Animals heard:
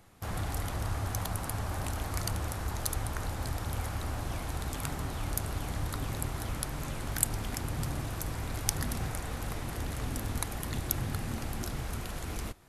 Northern Cardinal